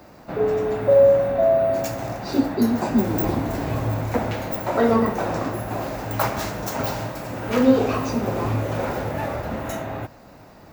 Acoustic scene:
elevator